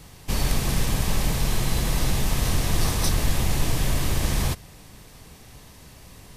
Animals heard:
Black-throated Green Warbler